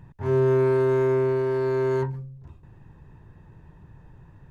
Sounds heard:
bowed string instrument, musical instrument, music